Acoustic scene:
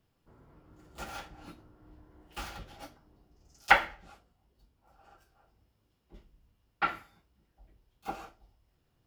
kitchen